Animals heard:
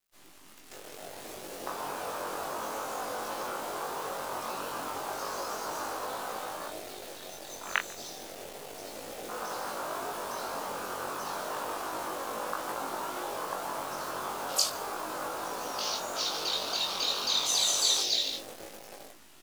American Redstart, Least Flycatcher, Ovenbird